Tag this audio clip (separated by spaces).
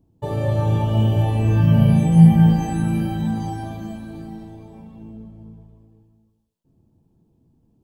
ambient artificial evolving pad soundscape space